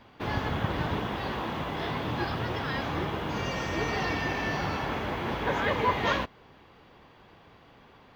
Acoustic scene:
residential area